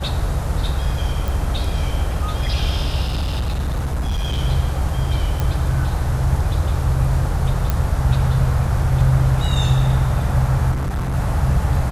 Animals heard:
Blue Jay, Red-winged Blackbird